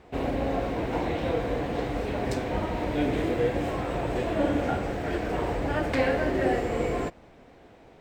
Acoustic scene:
subway station